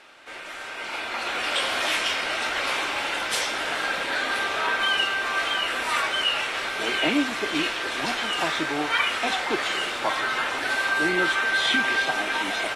19.12.2010: about 19.00. tv section in Real supermarket in M1 commercial center in Poznan on Szwajcarska street in Poznan.